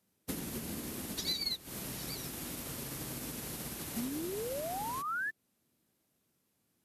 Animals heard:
Hawaii Amakihi